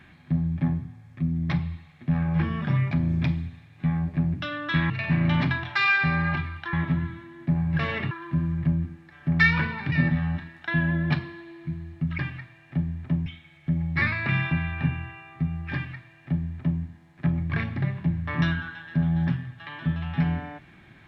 Blues Loop
A basic hard hitting loop.